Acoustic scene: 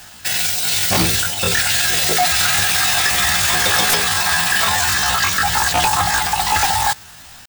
kitchen